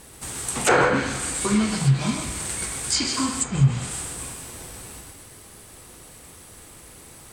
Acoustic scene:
elevator